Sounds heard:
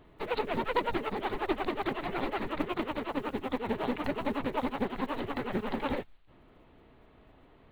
zipper (clothing), domestic sounds and home sounds